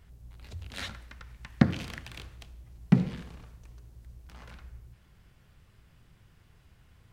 pasos en el escenario de un teatro. footsetps in the scenario of a theatre